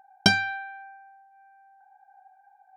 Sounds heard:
acoustic guitar, guitar, plucked string instrument, musical instrument, music